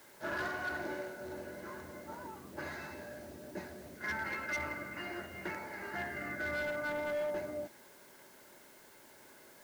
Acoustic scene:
car